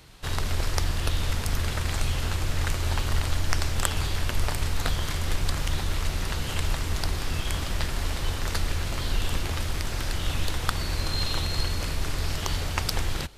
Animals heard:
Broad-winged Hawk, Red-eyed Vireo